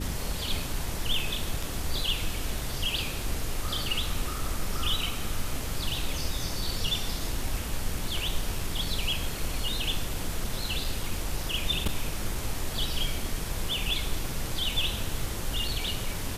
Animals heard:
American Crow, Black-throated Green Warbler, Indigo Bunting, Red-eyed Vireo